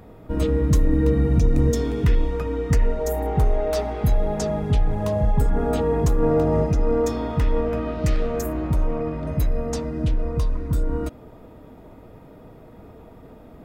filteredpiano remix
Added some subtle groove elements and synth pads.